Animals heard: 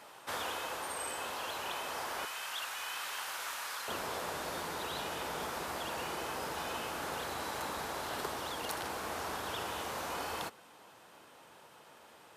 Cedar Waxwing, Red-breasted Nuthatch, Red-eyed Vireo